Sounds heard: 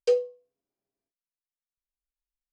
cowbell, bell